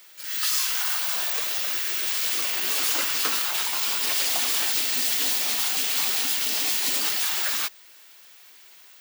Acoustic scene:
kitchen